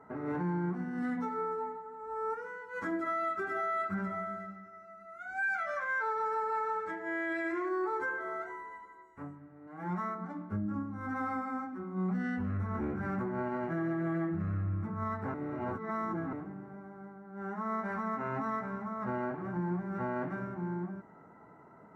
Electric cello demo
Near field recording acoustic cello test_small diaphragm condenser mic_Superlux S241/U3_study for mic proximity effect
cello, sample, study, mic, acoustic, proximity, effect